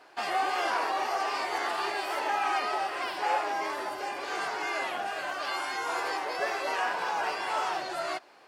Riot Crowd Immersed in 5.1 Take 2
1, 5, Crowd, Holophone, Protest, Riot